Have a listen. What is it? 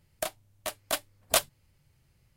The sound of a Stylophone stylus being scraped across a plastic Stylophone speaker grill.
grill, noise, plastic, rough, scrape, scraping